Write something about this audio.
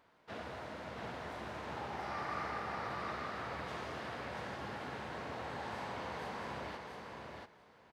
NPM07CorridorWestOfEastCourtE Still
Part of the Dallas Toulon Soundscape Exchange Project. A recording of the corridor just west of the east court at NorthPark Mall in Dallas, TX on a Saturday afternoon (about 2-3pm). Unfortunately, there is a bit of reverberation, but there aren’t many places in NorthPark Mall that don’t have it. Recorded with a Zoom H1 Handy Recorder on tripod facing east. Density: 7 Polyphony: 2 Busyness: 5 Order to Chaos: 3
tx, mall, west, northpark, field-recording, corridor, east, texas, dallas, court